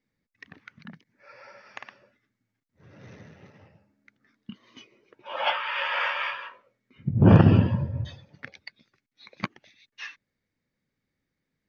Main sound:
sigh